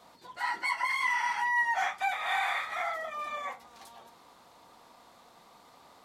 chickens in coop
chickens, clucking, coop